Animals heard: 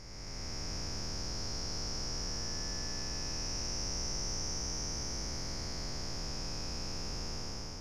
Gray Antbird, Hauxwell's Thrush, Spot-winged Antshrike